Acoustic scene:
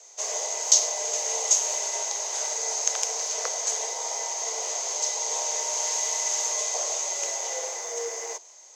elevator